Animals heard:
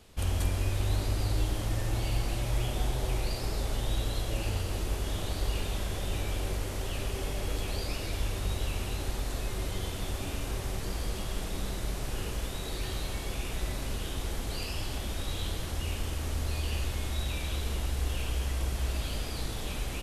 Eastern Wood-Pewee, unidentified bird